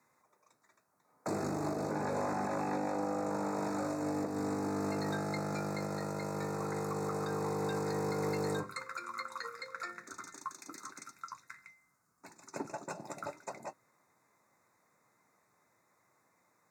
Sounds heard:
coffee machine, phone ringing